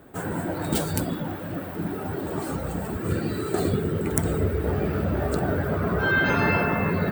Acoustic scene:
elevator